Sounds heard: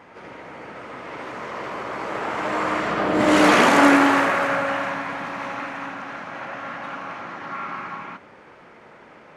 truck, motor vehicle (road), vehicle